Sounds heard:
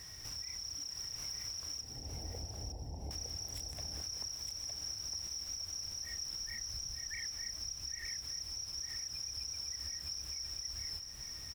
cricket, insect, wild animals, animal